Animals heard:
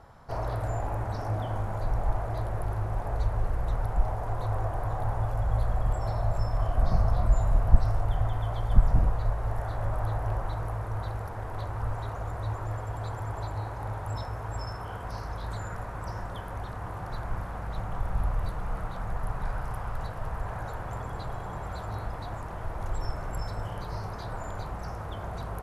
Song Sparrow